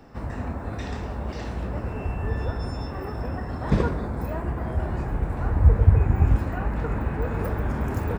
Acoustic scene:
residential area